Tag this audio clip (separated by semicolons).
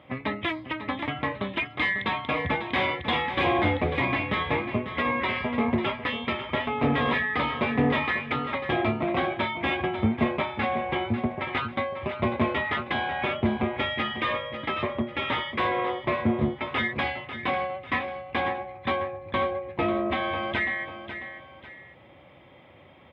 prepared-guitar; guitar; lo-fi